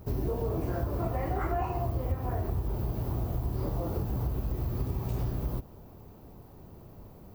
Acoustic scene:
residential area